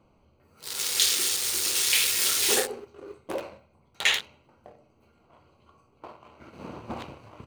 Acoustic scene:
restroom